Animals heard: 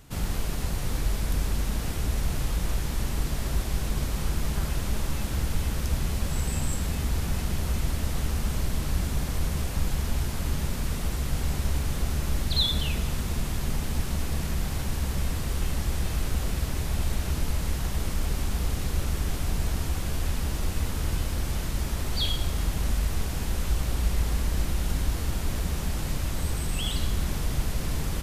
Blue-headed Vireo, Golden-crowned Kinglet, Red-breasted Nuthatch